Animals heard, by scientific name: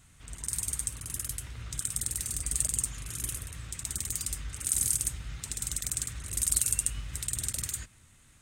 Platypedia minor